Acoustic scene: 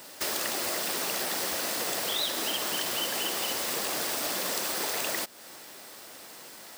park